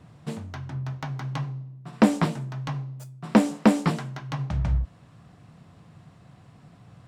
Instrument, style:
drum kit, neworleans